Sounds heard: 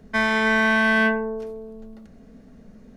bowed string instrument, musical instrument, music